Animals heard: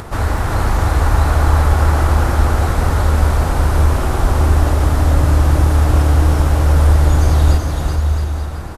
Ovenbird